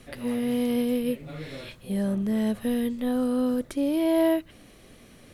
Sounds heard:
singing, human voice